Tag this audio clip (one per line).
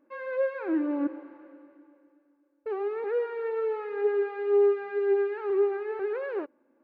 ethnic
synthesizer
viet-nam
vocal